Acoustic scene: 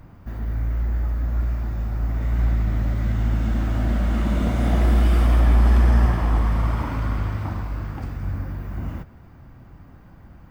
residential area